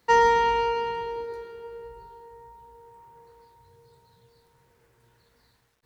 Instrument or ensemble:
harpsichord